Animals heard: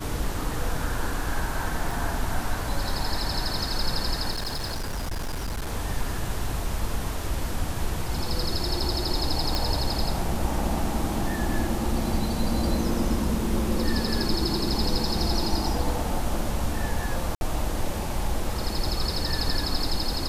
Blue Jay, Dark-eyed Junco, Yellow-rumped Warbler